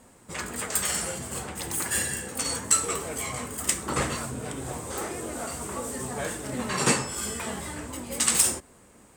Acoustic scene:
restaurant